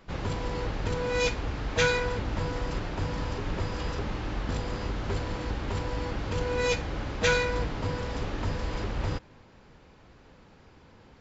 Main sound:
slide rail